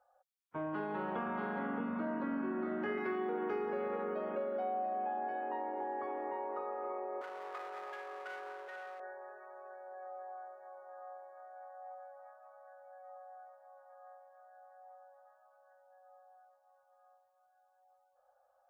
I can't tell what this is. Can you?
[11] s-piano penta up 1
Piano piece I played on my Casio synth. This is a barely adjusted recording with a record-tapeish chorus already added in the synth.
upwards, tape, pentatonic, piano, notes